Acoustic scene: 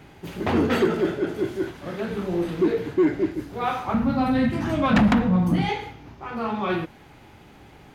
restaurant